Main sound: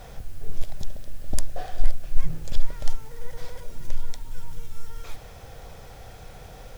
mosquito